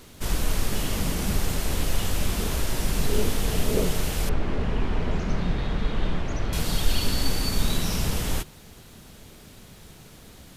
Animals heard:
Black-capped Chickadee, Black-throated Green Warbler, Red-eyed Vireo